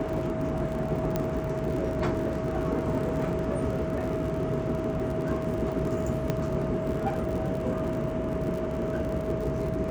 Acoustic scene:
subway